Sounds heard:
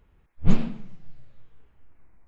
whoosh and swoosh and swish